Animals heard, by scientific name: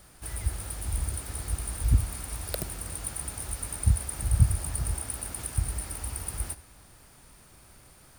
Decticus albifrons